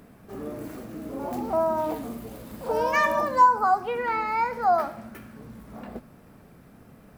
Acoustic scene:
restaurant